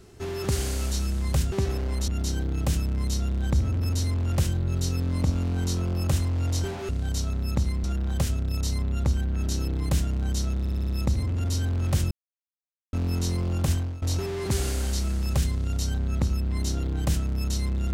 Cool Drum And Synth Loop
groovy, music, synth, percussion-loop, electro, moog, song, rhythmic, drum-loop, ambient, loop, cinematic, free, commercial, synth-loop, film, korg, movie, repetitive, electronic, garbage